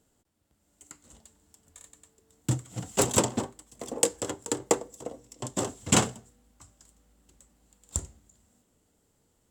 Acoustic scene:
kitchen